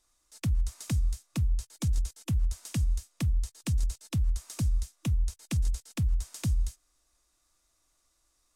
Troy's Hard Trance kick and hi hat
Hard Trance kick and hi hat beat i made. a hard kick and electric sounding hi hat. good for House, Techno, Trance.